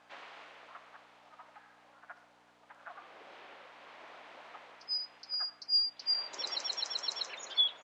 Taylor Head Nova Scotia, Bull Beach Soundscape. On Nova Scotia's Atlantic Coast. Recorded April 5th 2010, 1040hrs. Song Sparrow (Melospiza melodia) and Wood Frog (Rana sylvatica) can both be heard. Fostex FR2LE and Rode NT4 mic.
soundscape, head, scotia, taylor, beach, nova, bull